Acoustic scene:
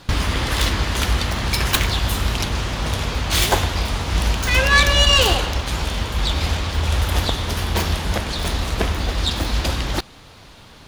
residential area